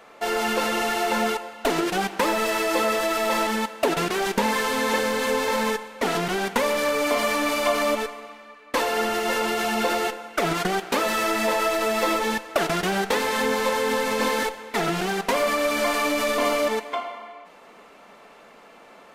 Strings n Synths melody.
suspenseful, theater, and dramatic sample melody that would be a good sound for any project.
lead, melody, Strings, Violin